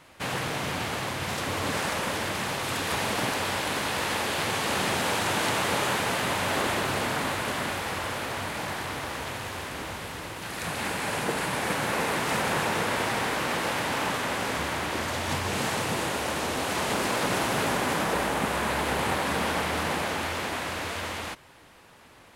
Waves on Brighton beach
Waves recorded at Brighton Beach Sussex, November 2016.